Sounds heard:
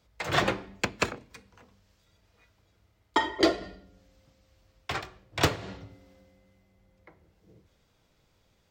cutlery dishes, microwave